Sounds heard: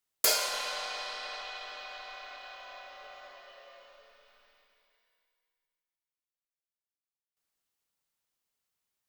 hi-hat, cymbal, percussion, musical instrument, music